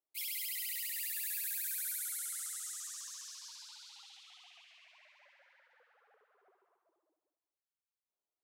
Noisy Neighbour 2
rising, sound-effect, sweeping, fx, sweeper, sweep, riser, effect